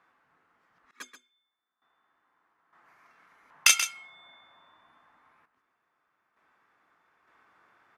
Breadknife drawing
Foley used as sound effects for my audio drama, The Saga of the European King. Enjoy and credit to Tom McNally.
This is a succession of sounds of me ringing my sharp breadknife against a chair leg or another, less noisy knife. Due to the serration it makes a beautiful, long-tailed singing noise the way swords do in movies but don't do in real life. Useful for swordfight SFX and possibly UI functions like menu selections in a game.
blade, draw, knife, knifefight, metal, ring, scrape, sheath, shing, singing-blade, sword, sword-fight, swordfight